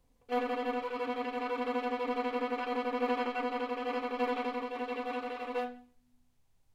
violin tremolo B2
tremolo, violin